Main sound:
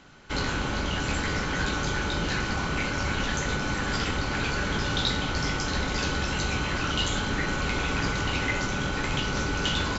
pump